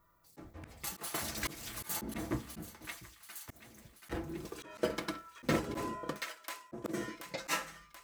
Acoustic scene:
kitchen